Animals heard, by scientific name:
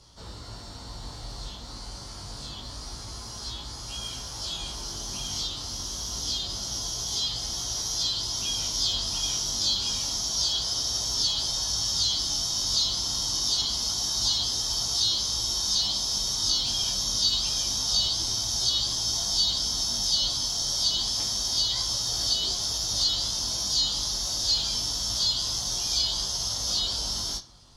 Neotibicen pruinosus